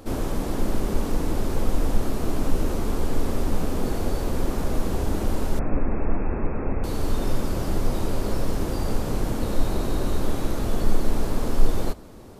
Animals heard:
Black-throated Green Warbler, Winter Wren